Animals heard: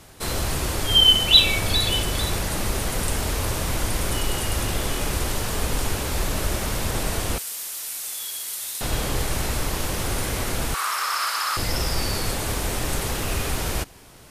Hermit Thrush, Orange-crowned Warbler